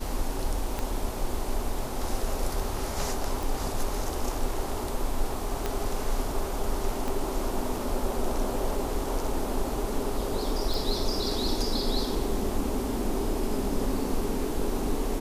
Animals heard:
Common Yellowthroat